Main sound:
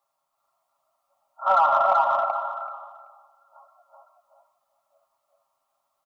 sigh